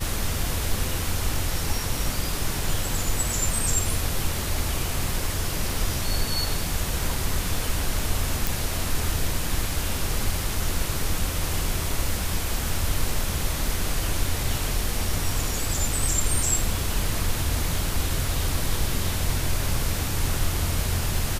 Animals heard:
Black-throated Green Warbler, Blackburnian Warbler